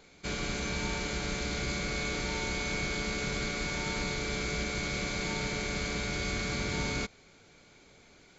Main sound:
pump